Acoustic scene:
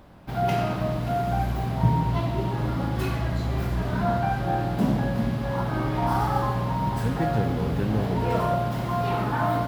crowded indoor